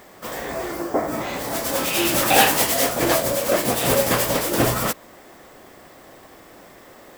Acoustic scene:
restroom